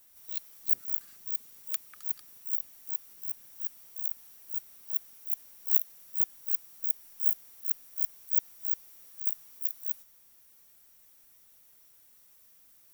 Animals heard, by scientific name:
Metrioptera saussuriana